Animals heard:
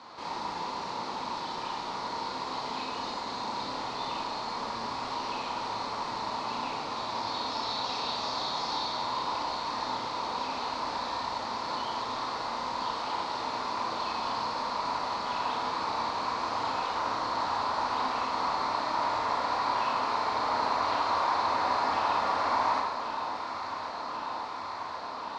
Blackburnian Warbler, Ovenbird, Red-eyed Vireo